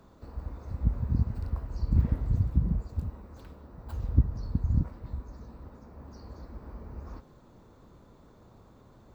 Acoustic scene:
residential area